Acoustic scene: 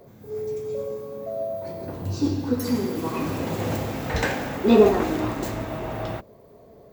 elevator